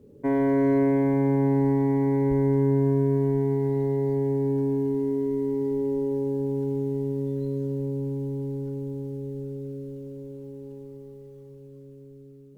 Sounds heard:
piano, keyboard (musical), musical instrument, music